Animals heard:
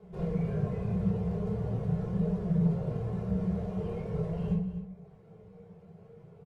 Wood Thrush